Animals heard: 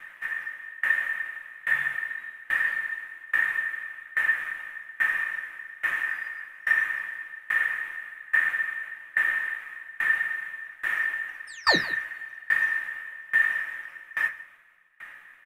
Hermit Thrush, Ovenbird